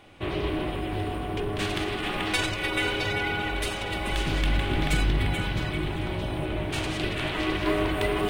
Two bell sounds and a singing bowl modulated with each other and send through a complex delay chain - produced with Absynth 4, Reaktor 5 and Ozone 3 in Logic 8.
ring-modulated, atmospheric, electronic, age, soundscape, new, processed, ambient, bell, modulation, bells